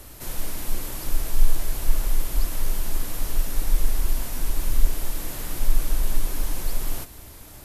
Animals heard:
American Pipit